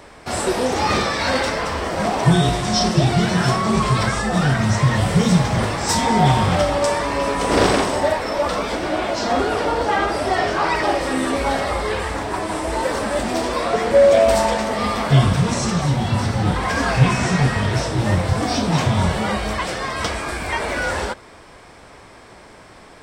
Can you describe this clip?
funfair France ambiance
A large fun fair in Lyon France. In the middle of several attractions for kids. Noises, barker, people screaming in the background. Stereo. Recorded with a Marantz PMD 660, internal mic.